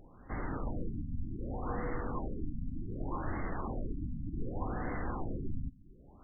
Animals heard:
Black-spotted Bare-eye, Black-tailed Trogon, Gray-fronted Dove, Great Antshrike